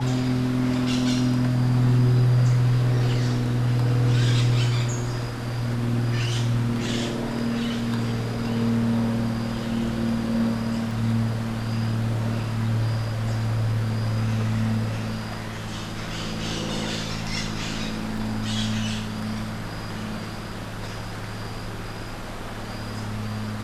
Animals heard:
Crimson-fronted Parakeet